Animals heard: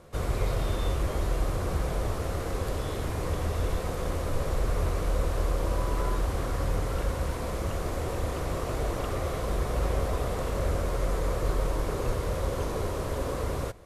Black-capped Chickadee